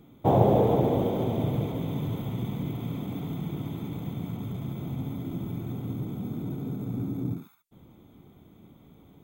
A soft demonic growl with some faint static and distortion at the end.